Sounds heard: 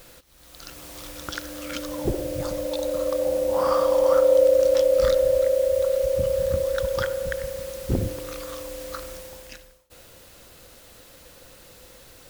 chewing and mastication